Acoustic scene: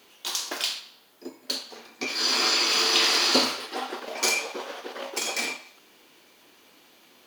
restroom